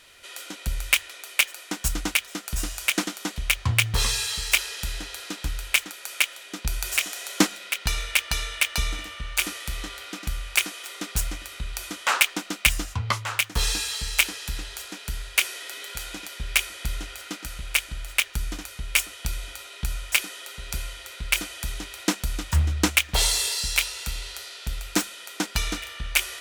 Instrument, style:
drum kit, funk